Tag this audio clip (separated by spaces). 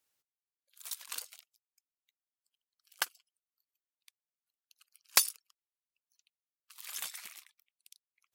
clicks foley mono plastic taps